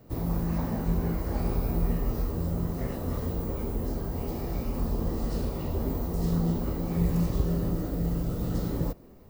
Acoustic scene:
elevator